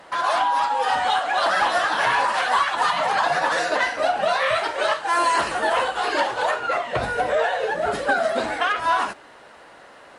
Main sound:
laughter